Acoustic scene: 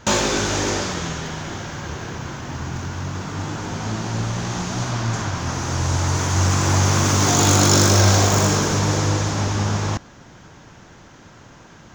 street